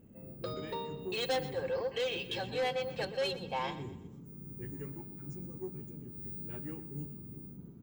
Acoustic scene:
car